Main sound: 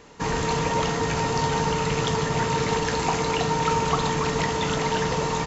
pump